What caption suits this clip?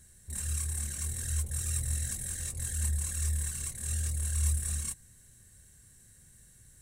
A recording of a broken elliptical exercise machine. Recorded with a Zoom H4 on 27 May 2013 in Neskowin, OR, USA.
accelerate, decelerate, elliptical, engine, exercise, hum, machine, motion, motor, squeak, whir